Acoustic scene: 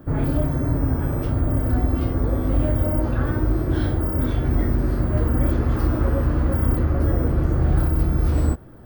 bus